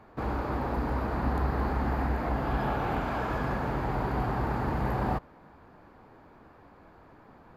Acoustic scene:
street